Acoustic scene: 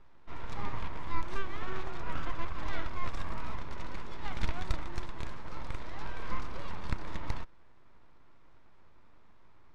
park